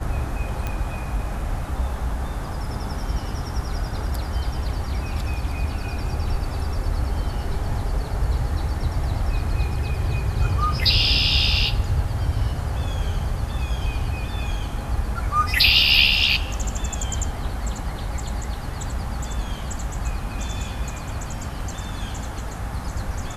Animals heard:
Blue Jay, Northern Cardinal, Red-winged Blackbird, Tufted Titmouse, unidentified bird